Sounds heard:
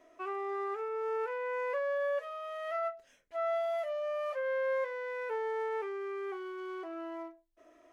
wind instrument and woodwind instrument, musical instrument, music